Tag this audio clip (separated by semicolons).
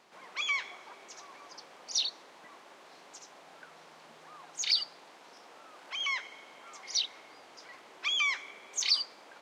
birds; lake; birdsong; bird; nature